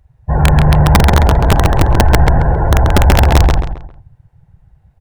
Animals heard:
unidentified bird